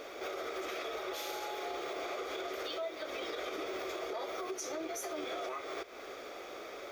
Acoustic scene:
bus